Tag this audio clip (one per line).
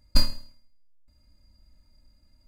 electronic
industrial
percussion
short
stab